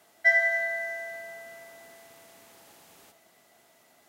one-shot music box tone, recorded by ZOOM H2, separated and normalized
bell, box, music